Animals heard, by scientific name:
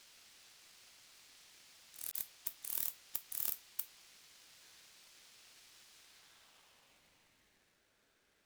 Barbitistes ocskayi